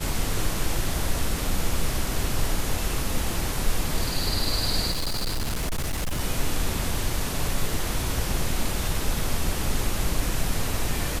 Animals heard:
Pine Warbler